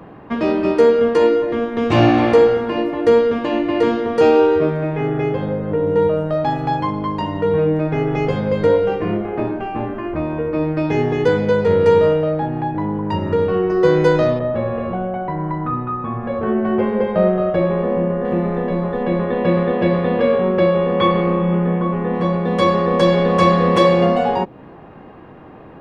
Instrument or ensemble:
solo piano